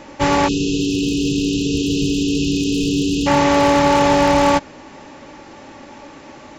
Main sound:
fan